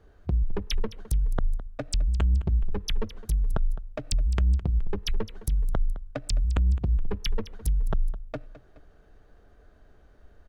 MINIMAL PERC
loop minimal beat rhythm
beat, loop, minimal, rhythm